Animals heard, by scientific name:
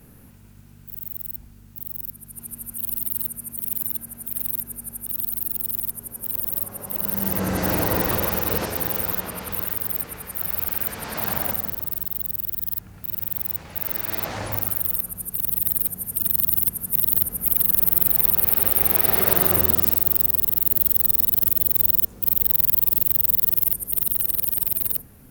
Bicolorana bicolor